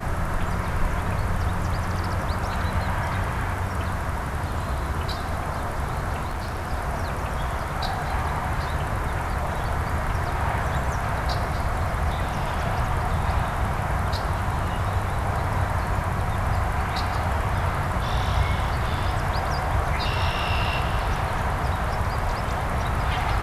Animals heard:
American Goldfinch, Red-winged Blackbird